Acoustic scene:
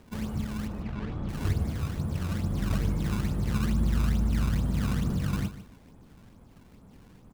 bus